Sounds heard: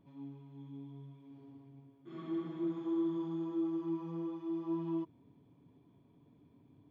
singing, human voice